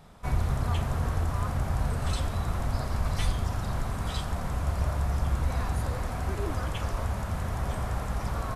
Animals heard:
Common Grackle, unidentified bird